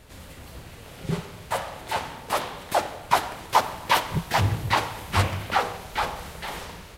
20141118 doormat H2nextXY
Sound Description: Schuhe auf Teppich - shoes on Carpet
Recording Device: Zoom H2next with xy-capsule
Location: Universität zu Köln, Humanwissenschaftliche Fakultät, Gebäude 213, Eingang
Lat: 50°56'1"
Lon: 6°55'14"
Date Recorded: 18.11.2014
Recorded by: Patrick Radtke and edited by Vitalina Reisenhauer
University, Cologne, Field-Recording, Building